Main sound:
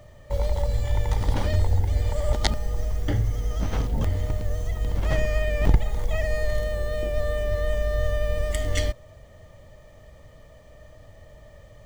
mosquito